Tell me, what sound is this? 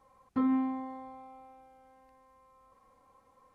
piano note regular C
c, note, piano, regular